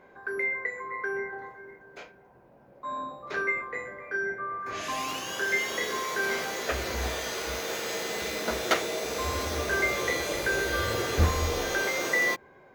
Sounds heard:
phone ringing, vacuum cleaner